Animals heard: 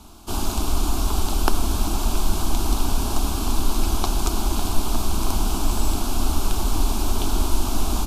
Golden-crowned Kinglet